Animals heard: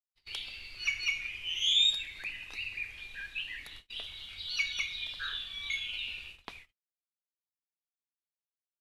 Hawaii Amakihi, Iiwi, Red-billed Leiothrix